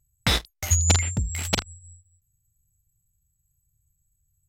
weird 1 break166
Another loop at 166BPM, glitchy, minimal, weird, useless.